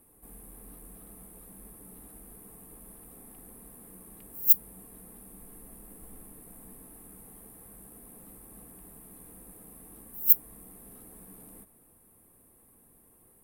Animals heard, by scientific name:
Poecilimon affinis